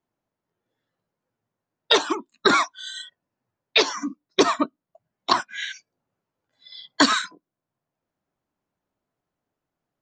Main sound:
cough